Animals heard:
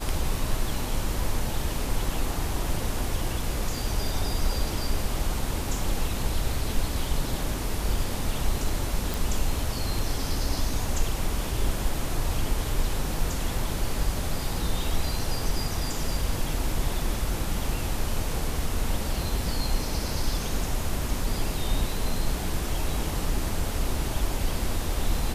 Black-throated Blue Warbler, Eastern Wood pewee, Ovenbird, Yellow-rumped Warbler